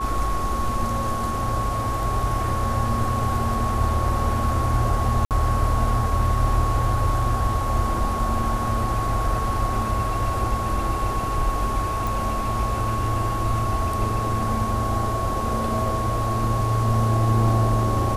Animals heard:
Northern Flicker